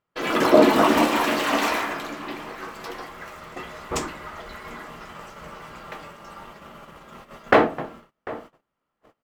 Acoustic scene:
restroom